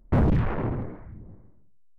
Standard explosion with a phaser
explosion, noise, phaser, white